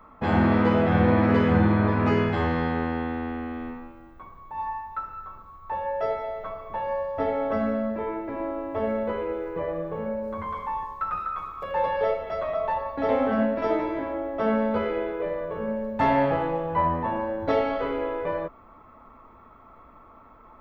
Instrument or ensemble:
solo piano